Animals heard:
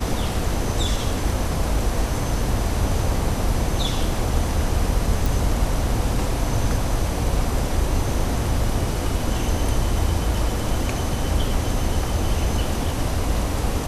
Boat-billed Flycatcher